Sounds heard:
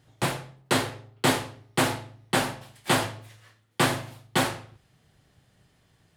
tools